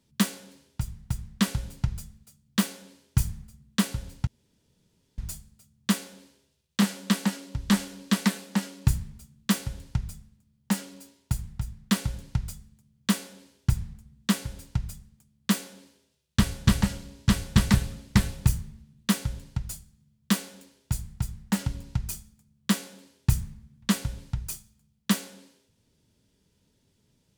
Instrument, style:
drum kit, funk